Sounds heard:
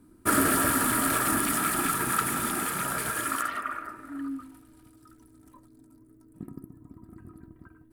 toilet flush, gurgling, domestic sounds and home sounds, water